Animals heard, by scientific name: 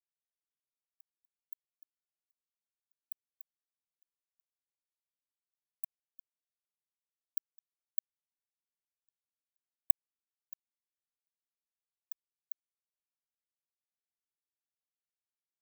Cyrtaspis scutata